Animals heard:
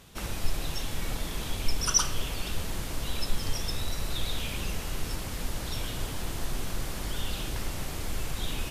Blue-headed Vireo, Eastern Wood pewee, Unknown Mammal